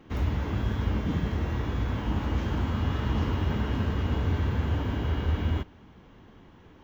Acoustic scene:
residential area